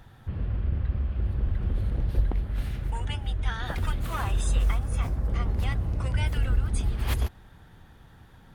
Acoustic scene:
car